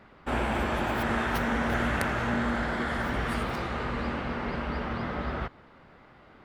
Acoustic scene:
street